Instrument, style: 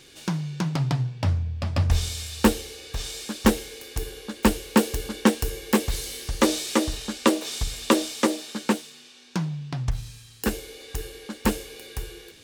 drum kit, rock